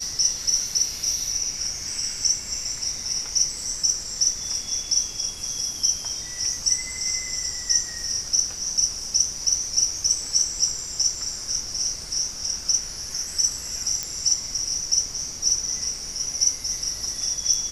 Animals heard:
Amazonian Grosbeak, Black-faced Antthrush, Buff-breasted Wren, Cinnamon-throated Woodcreeper, Thrush-like Wren